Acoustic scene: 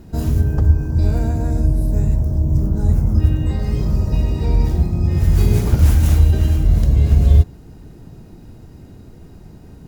car